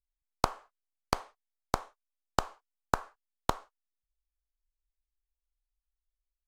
bowling pins stereo
recorded myself knocking a couple bowling pins together in my garage.
Nady SCM-2090
Focusrite Saffire Pro 24 interface/preamp
MacBook Pro
normalized in Soundtrack Pro
no other processing
snare, pins, bowling